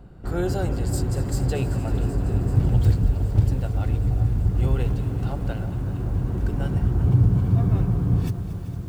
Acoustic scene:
car